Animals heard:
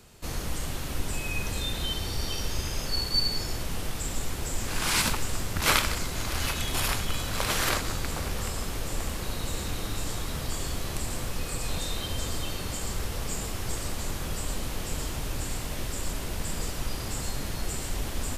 Black-throated Green Warbler, Eastern Chipmunk, Hermit Thrush, Winter Wren